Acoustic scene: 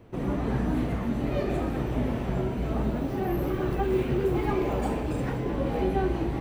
crowded indoor